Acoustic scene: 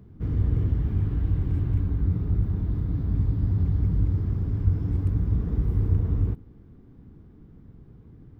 car